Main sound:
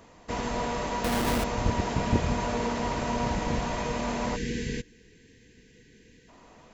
fan